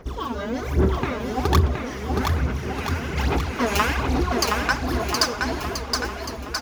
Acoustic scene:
restaurant